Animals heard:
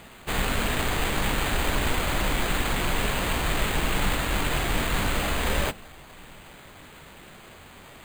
Black-throated Green Warbler